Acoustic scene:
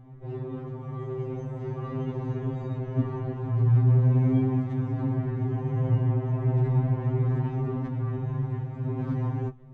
bus